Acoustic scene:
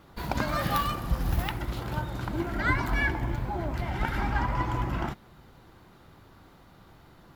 park